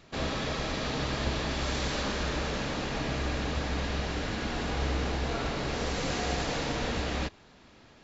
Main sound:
fan